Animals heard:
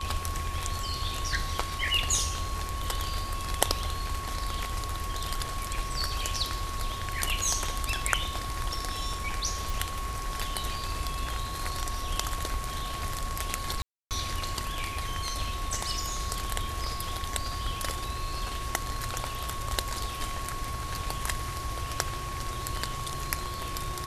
Black-capped Chickadee, Eastern Wood-Pewee, Gray Catbird, Red-eyed Vireo